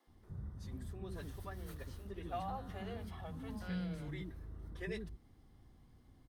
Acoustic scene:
car